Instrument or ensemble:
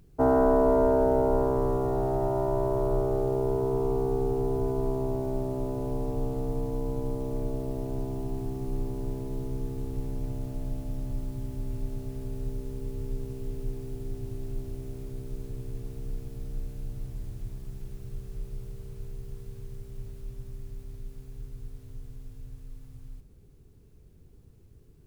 grand piano